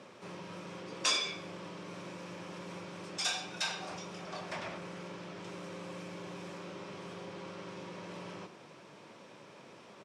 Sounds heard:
cutlery dishes, microwave